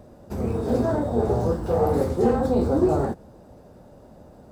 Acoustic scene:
crowded indoor